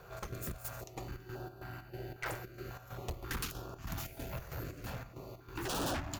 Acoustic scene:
kitchen